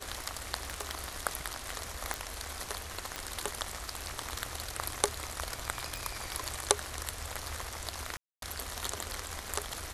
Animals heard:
American Robin